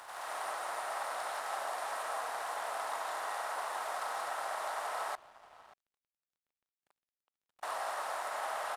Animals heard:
Tufted Titmouse